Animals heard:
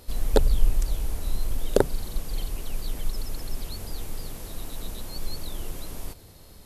Eurasian Skylark